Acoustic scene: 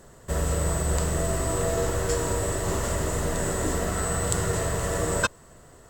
elevator